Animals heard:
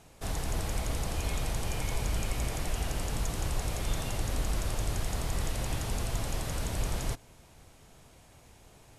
American Robin